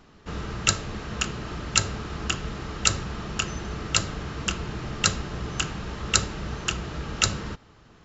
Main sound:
valve